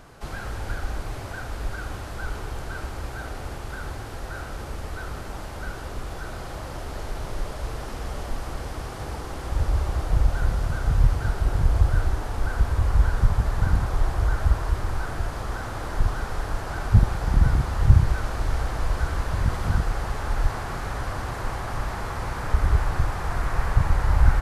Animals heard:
American Crow